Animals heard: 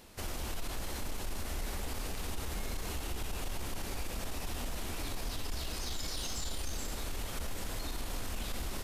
Blackburnian Warbler, Ovenbird